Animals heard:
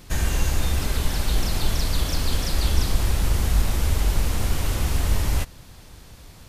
Black-and-white Warbler, Ovenbird, Wood Thrush